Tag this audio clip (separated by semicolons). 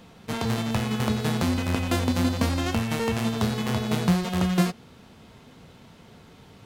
180; stupid; loop